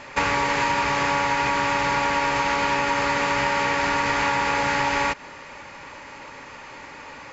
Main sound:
fan